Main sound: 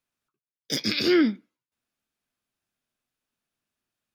throat clearing